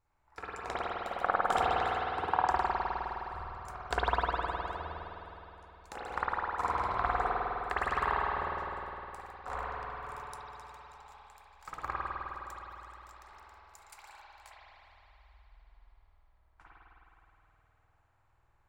Throwing Pens
pens being thrown on table
pencil, throwing, fall, pen, pens, throw, falling